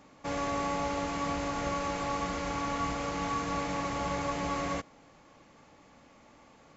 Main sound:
fan